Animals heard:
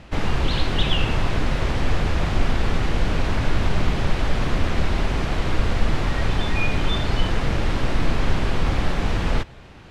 Hermit Thrush, Red-eyed Vireo